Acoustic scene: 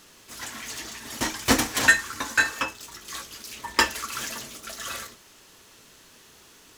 kitchen